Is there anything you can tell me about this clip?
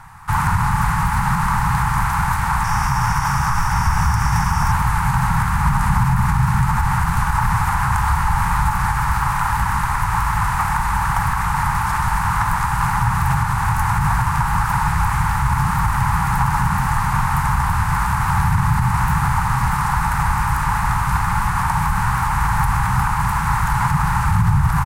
NYC Rain 2- close perspective, thunder distant, traffic
NYC Rain Storm; Traffic noise in background. Rain on street, plants, exterior home.Close Perspective
NYC, Rain, Storm, Thunder, Weather